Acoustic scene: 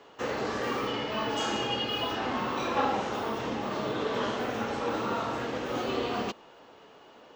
crowded indoor